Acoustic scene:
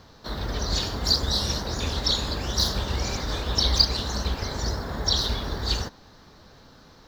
park